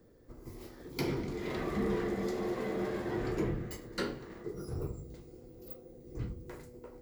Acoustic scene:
elevator